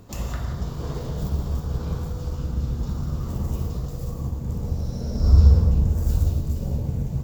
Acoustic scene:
elevator